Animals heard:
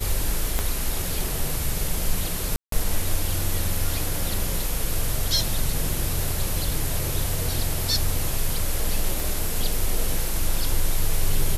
Hawaii Amakihi, House Finch